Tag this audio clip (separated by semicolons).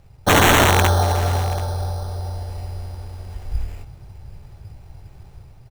field-recording; hit